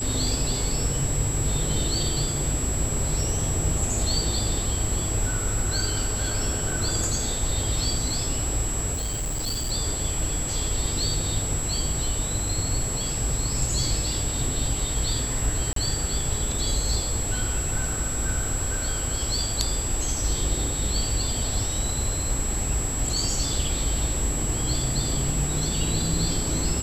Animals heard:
American Crow, American Goldfinch, Black-capped Chickadee, Eastern Wood-Pewee